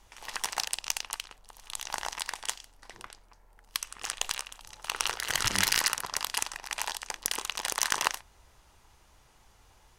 Bones crunch human bone 4
the sound of someone's bones getting chrunch